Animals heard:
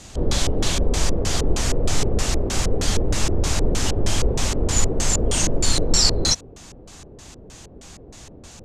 Black-throated Blue Warbler, Blackburnian Warbler, Ovenbird, Red-eyed Vireo